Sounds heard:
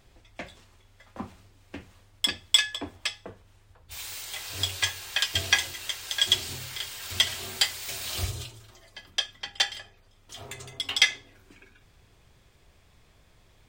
cutlery dishes, footsteps, running water